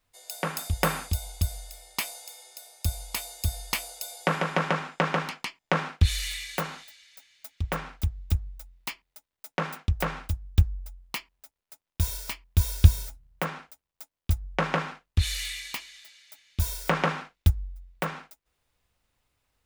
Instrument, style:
drum kit, rock